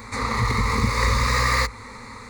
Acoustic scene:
street